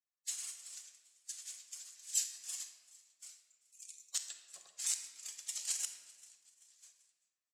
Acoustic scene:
kitchen